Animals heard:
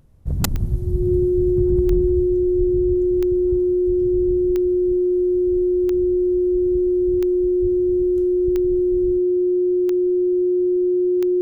Canada Goose